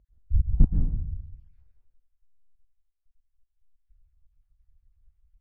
White noise soundeffect from my Wooshes Pack. Useful for motion graphic animations.